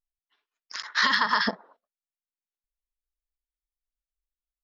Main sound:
laughter